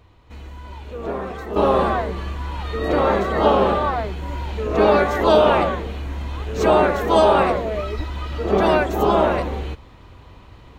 June 3 2020 30421 PM black lives matter
Black Lives Matter rally in Kennebunk, ME on June 3, 2020 with about 150 participants lying face-down in a die-in with face coverings on, mid day. You can hear both close up and distant chanting in the crowd.